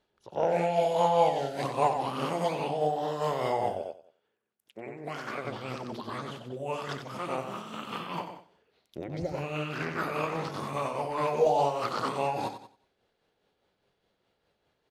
01 - weird/zombie voices original
A sample of me playing with my throat, weird talkings and zombie-like grunts.
Recorded with a PCM-D100.
recording, voice, zombie